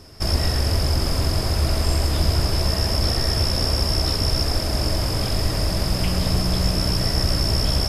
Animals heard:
Common Grackle